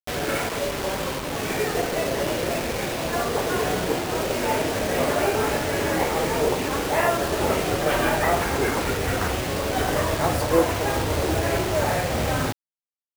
The sounds in the passageways of an underground train station; passenger voices, rumble of distant trains, footsteps, an announcement. Recorded in London Underground at Kings Cross station.